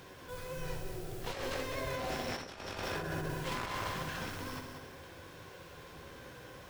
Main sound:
mosquito